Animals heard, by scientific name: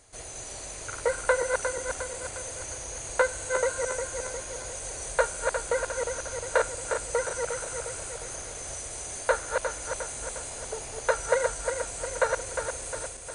Boana faber